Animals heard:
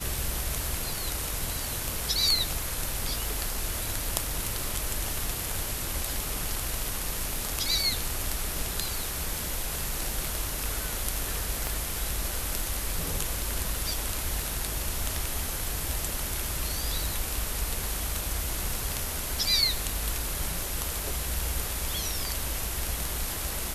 Hawaii Amakihi